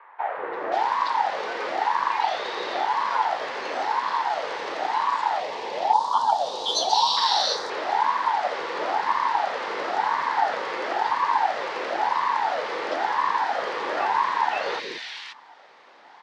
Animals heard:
Red-winged Blackbird, Song Sparrow